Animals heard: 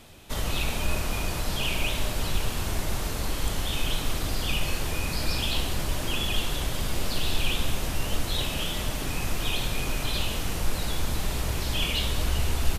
Blue-headed Vireo, Red-eyed Vireo, Tufted Titmouse